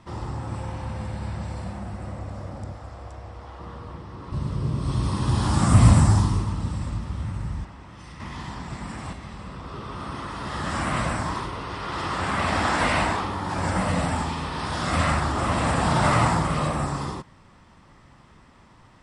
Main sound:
bus